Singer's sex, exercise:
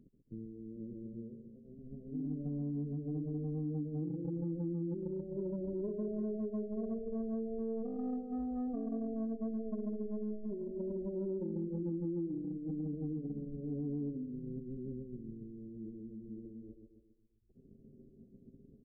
male, scales